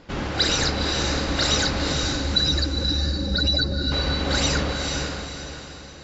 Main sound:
slide rail